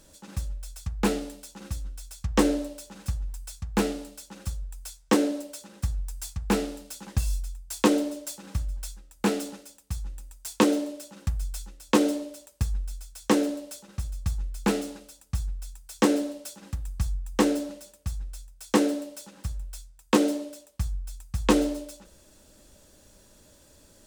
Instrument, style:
drum kit, rock